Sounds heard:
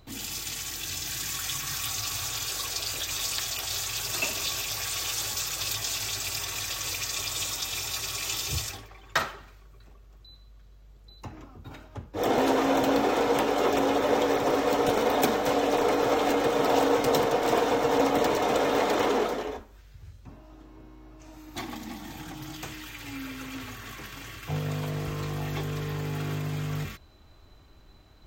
coffee machine, running water